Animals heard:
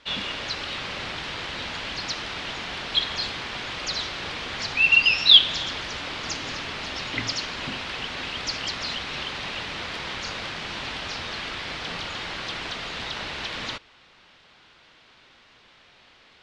Red-backed Scrub-Robin